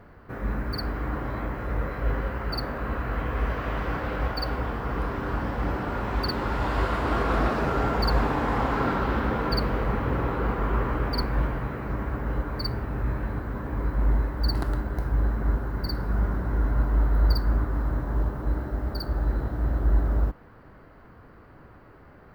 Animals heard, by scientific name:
Acheta domesticus